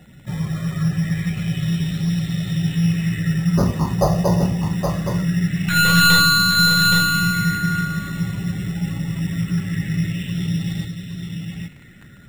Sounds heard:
bell ringing